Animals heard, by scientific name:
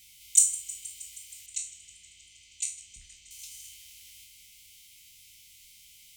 Eupholidoptera schmidti